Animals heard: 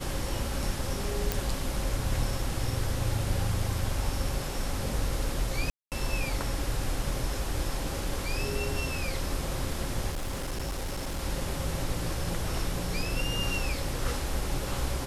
Rusty-margined Flycatcher, White-tipped Dove